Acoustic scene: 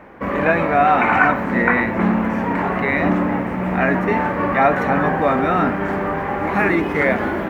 crowded indoor